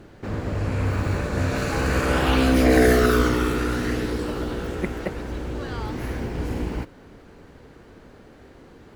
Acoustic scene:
street